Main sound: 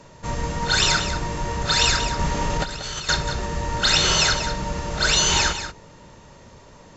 slide rail